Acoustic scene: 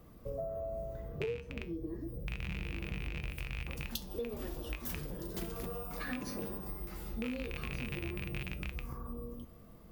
elevator